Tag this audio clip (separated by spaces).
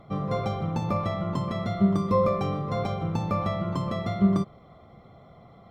nylon 100bpm picked melodic loop sequence